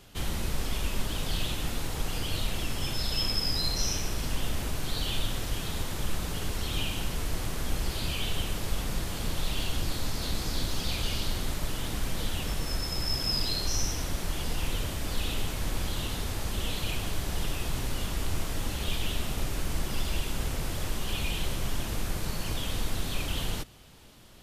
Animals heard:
Black-throated Green Warbler, Ovenbird, Red-eyed Vireo